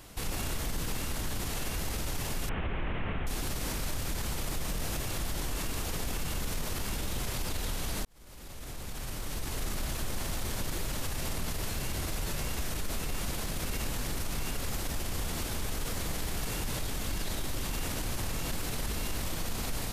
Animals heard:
Common Yellowthroat, Red-breasted Nuthatch